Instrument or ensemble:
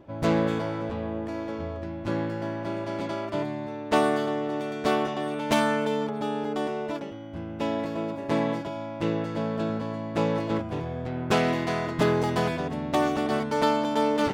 acoustic guitar